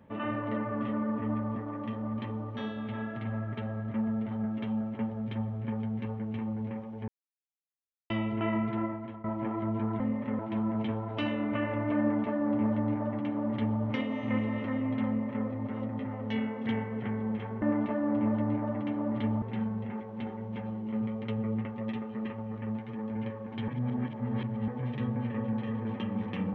This is qiuet, ambience electroguitar melody, where i played minor meditative motive in clean tone whith using delay (Electro-Harmonix memory toy), reverberation (Electro-Harmonix holy grail plus) and Chorus (Vintage Chorus from Crab Guitar Effect) guitar pedals. Record in Cubase, through "presonus inspire 1394". Melodic.
Ambience, ambient, Chords, chorus, delay, echo, effect, electric-guitar, experimental, guitar, meditative, melodic, minor, motive, music, qiuet, reverb, reverberation, song, sound